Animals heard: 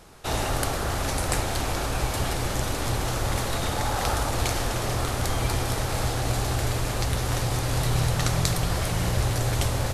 Great Crested Flycatcher